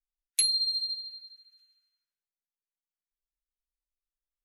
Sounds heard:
bicycle bell, bicycle, vehicle, alarm, bell